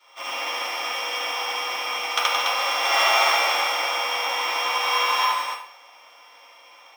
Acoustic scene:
elevator